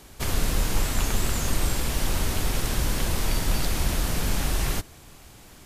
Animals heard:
Black-and-white Warbler